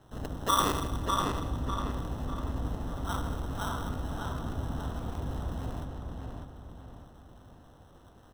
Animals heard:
American Crow, Blue Jay